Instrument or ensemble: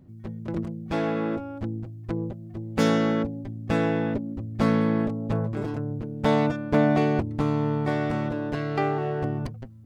acoustic guitar